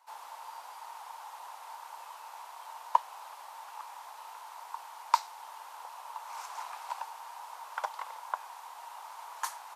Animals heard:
American Robin